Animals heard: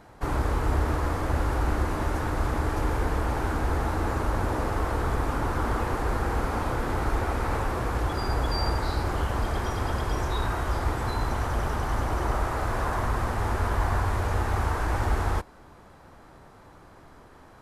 Song Sparrow